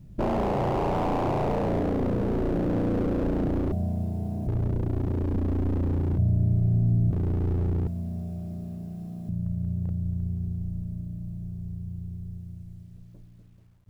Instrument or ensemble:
grand piano